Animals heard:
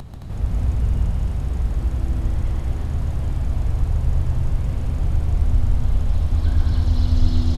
Ovenbird, Red-bellied Woodpecker